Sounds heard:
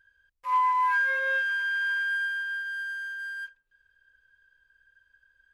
wind instrument and woodwind instrument, musical instrument, music